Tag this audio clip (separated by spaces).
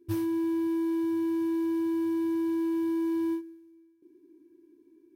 wind panpipes pipes